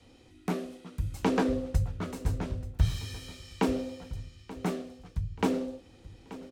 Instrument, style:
drum kit, funk